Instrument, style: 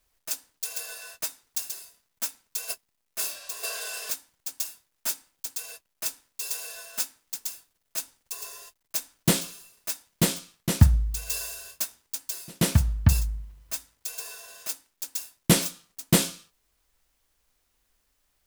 drum kit, jazz